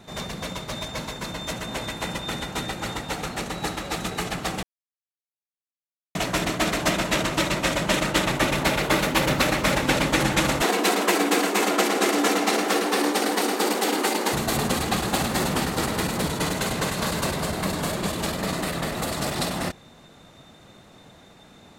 Passing Steam Traction Engine 2
Vintage British Steam Traction Engine
Engine, Steam, Traction-engine, Tractor